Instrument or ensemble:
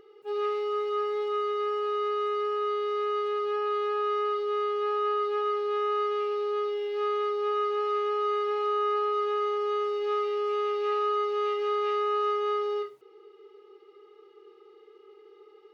baroque alto recorder